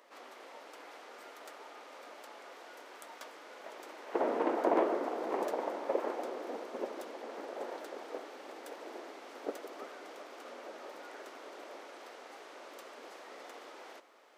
Rain and thunder in Beijing
Heavy rain and thunder, dripping sounds on AC-unit. Someone playing a flute in one of the other buildings in the distance.
Beijing, rain